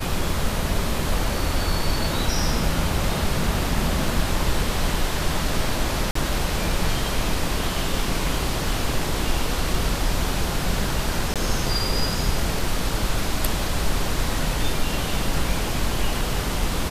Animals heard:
Black-throated Green Warbler